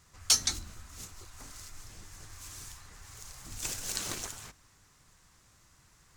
Cows muching
Cows munching on hay in head locks
chewing, hay